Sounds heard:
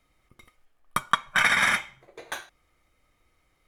chink and clink, glass